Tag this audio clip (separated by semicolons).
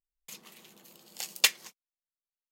break; eskom; fail; match; nopower; shuffle